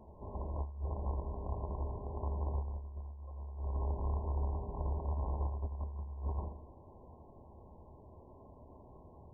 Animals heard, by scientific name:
Poecilimon artedentatus